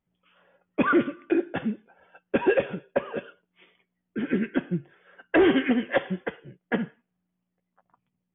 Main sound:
throat clearing